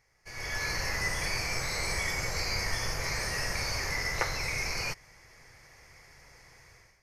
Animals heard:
Hauxwell's Thrush